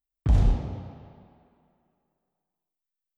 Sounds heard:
fireworks, explosion